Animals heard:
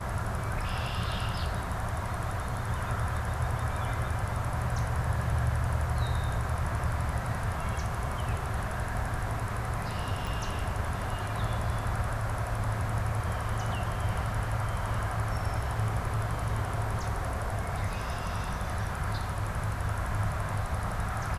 Red-winged Blackbird, Yellow Warbler